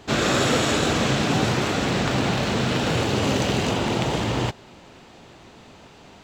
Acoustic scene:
street